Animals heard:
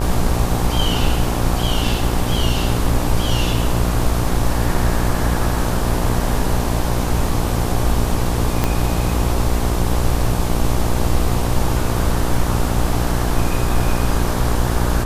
Blue Jay